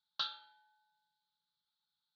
The sound of a metal folding chair's back being flicked with a finger.